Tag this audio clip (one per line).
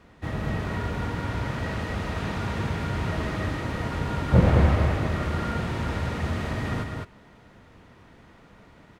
town
hinterhof
yard
soft
citysounds
fire
fireservices
stadtgeraeusche
field
brigade
berliner
recording
feuerwehr
neighborhood
windig
wind
backyard